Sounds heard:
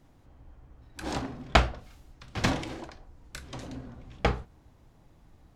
drawer open or close, domestic sounds and home sounds